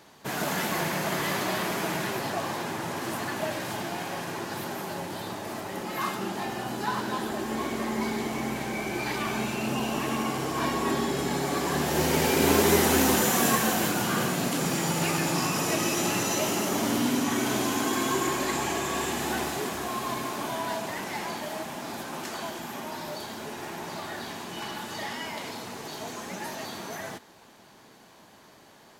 The sounds of a residential street in Brooklyn, NY after a rain shower.